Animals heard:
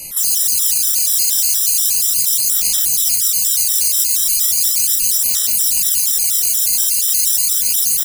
Hawaii Amakihi